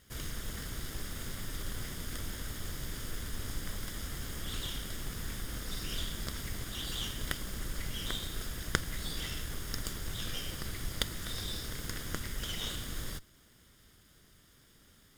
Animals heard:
Red-eyed Vireo